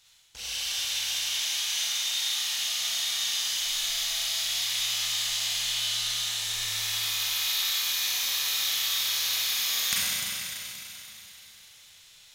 Electric razor 1 - normal mode
A recording of an electric razor (see title for specific type of razor).
Recorded on july 19th 2018 with a RØDE NT2-A.